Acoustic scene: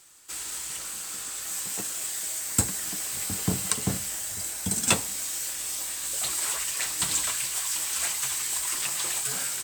kitchen